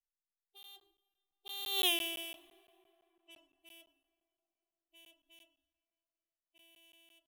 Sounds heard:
vehicle horn and car horn and honking, truck, car, motor vehicle (road), vehicle, alarm